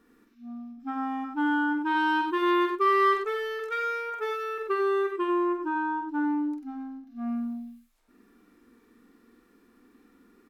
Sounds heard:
wind instrument and woodwind instrument, musical instrument, music